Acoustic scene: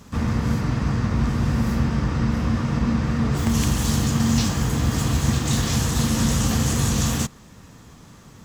restroom